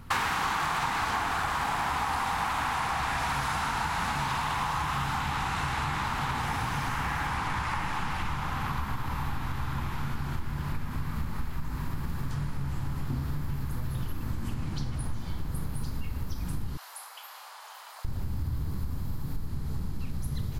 passbys w talking 3
Group pass-by with talking then some birds.
Part of a series of recordings made at 'The Driveway' in Austin Texas, an auto racing track. Every Thursday evening the track is taken over by road bikers for the 'Thursday Night Crit'.
bicycle, field-recording, human, nature